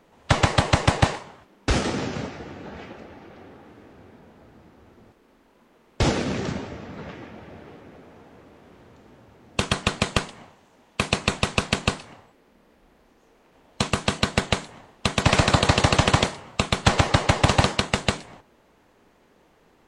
Real explosions Real gunshots
On board rode stereo mic of a camera, recording explosive ambush followed by ak47 shots and mortar bombs.
Real recording salvaged from a hidden camera on location of the ambush.
Recorded using Rode stereo mic.
ak47, army, artillery, bomb, boom, bullet, Explosion, fight, firing, grenade, gunfire, gunshots, kill, launch, launcher, live-fire, machine-gun, military, militia, missile, mortar, projectile, real, rocket, shoot, shooting, war, weapon